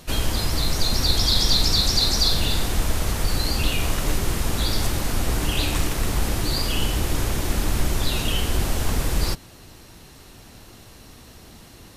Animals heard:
Ovenbird, Red-eyed Vireo